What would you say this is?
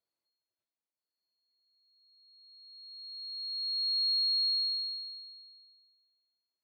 Microphone feedback dry
Microphone feedback of varying lengths. Made by jamming earphone bud into the recorder's microphone with varying pressure, then cleaning out low end rumbling.
Recorder: Sony PCM-D100
artifact, malfunction, piercing, sharp, shrill